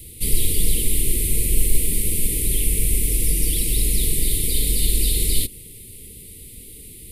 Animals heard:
Chestnut-sided Warbler, Ovenbird, Red-eyed Vireo